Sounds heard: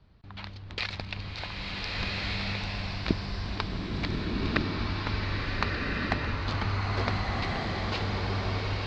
walk and footsteps